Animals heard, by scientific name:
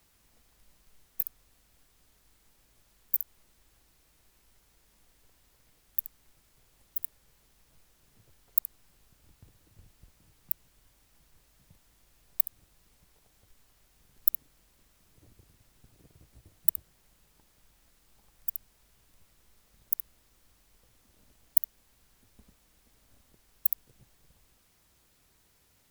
Leptophyes laticauda